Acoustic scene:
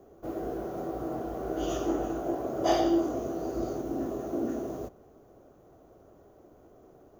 elevator